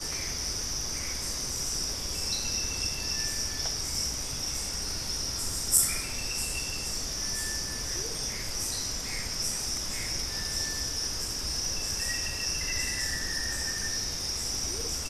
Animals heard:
Amazonian Motmot, Black-faced Antthrush, Collared Trogon, Gray Antbird, Little Tinamou